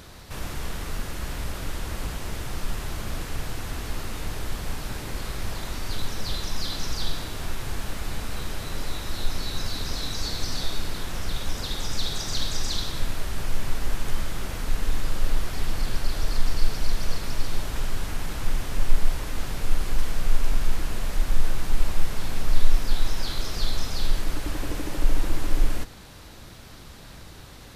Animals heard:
Ovenbird